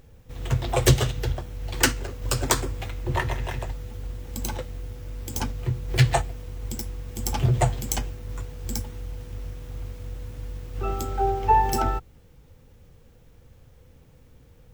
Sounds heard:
keyboard typing, phone ringing